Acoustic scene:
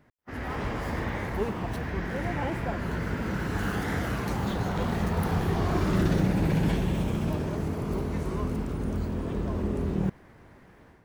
street